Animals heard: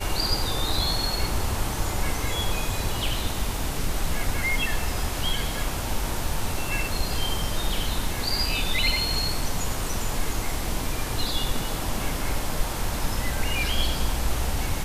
Blackburnian Warbler, Blue-headed Vireo, Eastern Wood pewee, Hermit Thrush, White-breasted Nuthatch, Wood Thrush